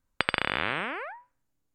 glass collide
This is a strange sound I came across by accident, the sound of two large glasses hitting each other. Recorded with an AT2020 mic into a modified Marantz PMD661.